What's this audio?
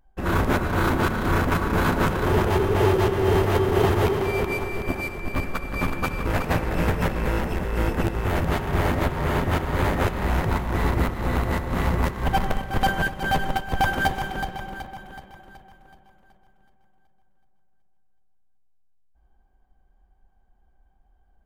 Violent, experimental and distorted bass.
Scale- D# Arabic
Bpm- 120